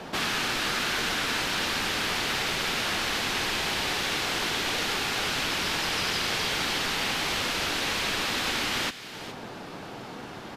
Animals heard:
Yellow-rumped Warbler